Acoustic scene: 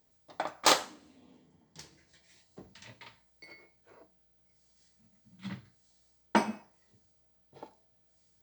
kitchen